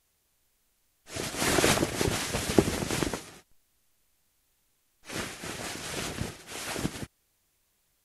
Jacket Handling
acrylic, cloth, clothes, clothing, cotton, dressing, foley, handle, jacket, movement, Nylon, rustle